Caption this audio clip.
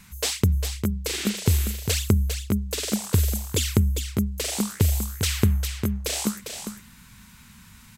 TR-606 (Modified) - Series 1 - Beat 02
Beats recorded from my modified Roland TR-606 analog drummachine
Analog, TR-606, Electronic, Drum, Beats